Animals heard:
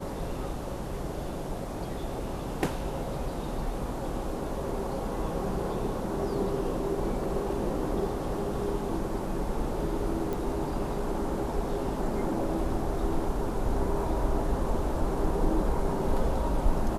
Red-winged Blackbird